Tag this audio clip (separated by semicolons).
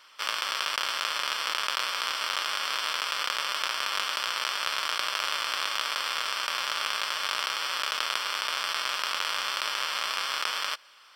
extreme; click; geiger; high; counter; geiger-counter; radiation; very-high